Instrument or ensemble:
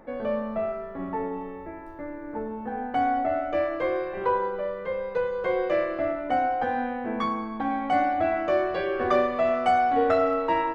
solo piano